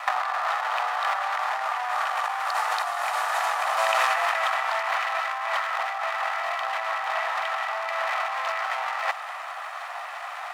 OHC 454 - Cavernous
Cavernous Cave Synth Beat Soundscape Glitch
Beat, Cave, Cavernous, Glitch, Soundscape, Synth